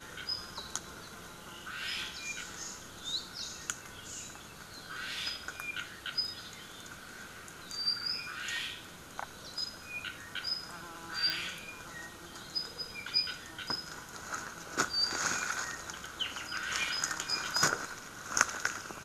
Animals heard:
Apapane, Omao